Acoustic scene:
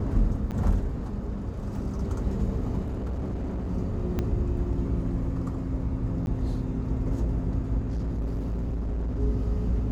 bus